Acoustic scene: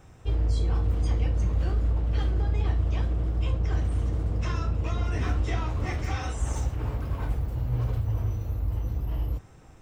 bus